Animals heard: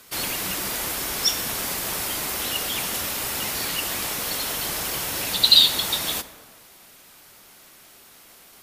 Little Bee-eater